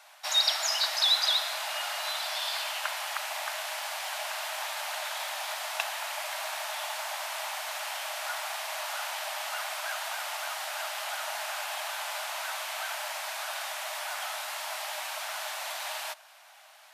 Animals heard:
American Crow, Hermit Thrush, Indigo Bunting